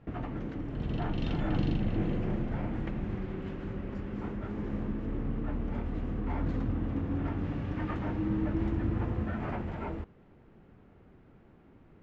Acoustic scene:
bus